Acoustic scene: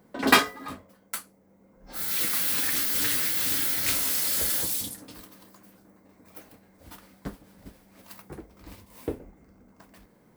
kitchen